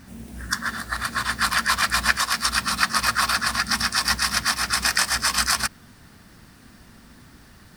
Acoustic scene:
restroom